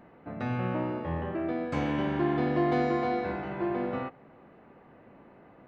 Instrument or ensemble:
solo piano